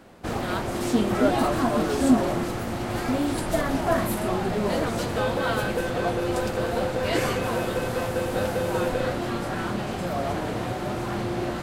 de-noising equipments on C176 FAILS when riding Tseung Kwan O Line
A176, C176, metro-cammell, MTR, TKL, tseung-kwan-o-line